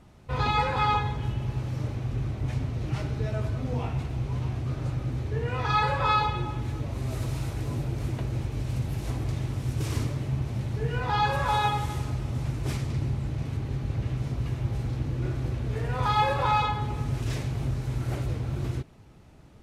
Man shouting in Giza, Egypt
A few minutes of a man shouting in Dokki, Egypt.
giza, cairo, spaces, egypt, public